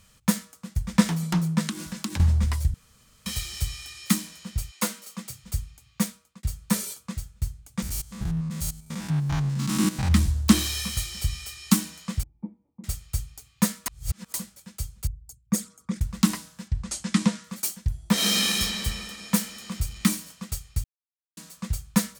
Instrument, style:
drum kit, middleeastern